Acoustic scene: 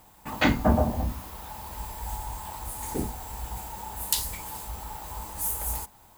kitchen